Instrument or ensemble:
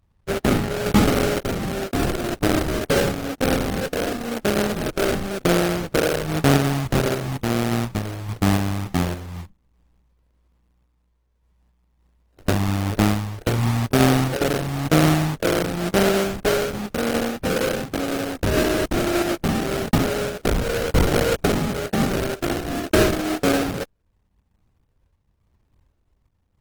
electric guitar